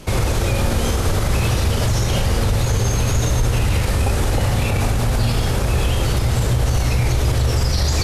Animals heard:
Gray Catbird, Ovenbird